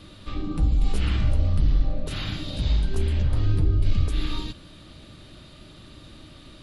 This upload includes 5 other sounds from free sound for halloween party background or haunted house: PB Death is coming, horror ambience 15, lorum_ipsum_whishpered_ed, creeping background OM-1, loop022. It's kind of go to the funeral then dance on the grave!